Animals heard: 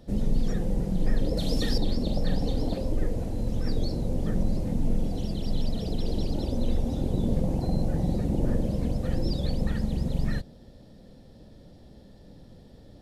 Erckel's Francolin, Hawaii Amakihi, Warbling White-eye